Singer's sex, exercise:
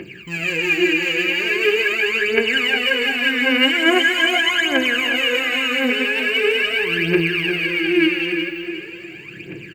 male, arpeggios